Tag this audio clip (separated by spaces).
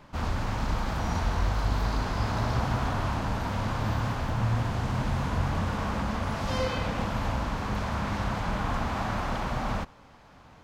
boulevard busy Canada heavy medium Montreal trucks wider